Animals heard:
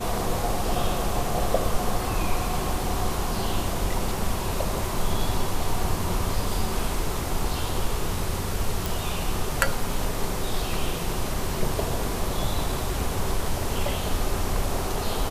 Red-eyed Vireo